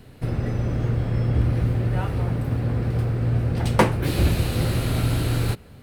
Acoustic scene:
subway